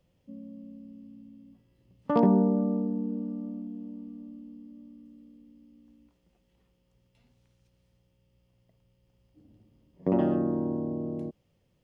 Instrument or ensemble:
electric guitar